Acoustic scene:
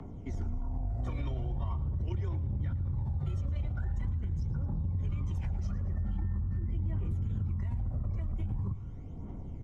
car